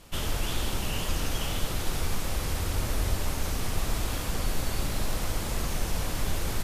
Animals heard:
Black-throated Green Warbler, Scarlet Tanager